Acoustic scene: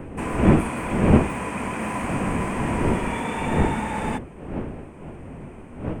subway station